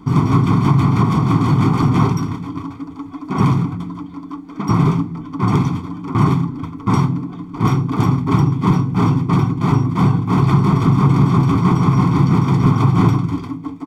Taiko drummers short performance
drummers, performance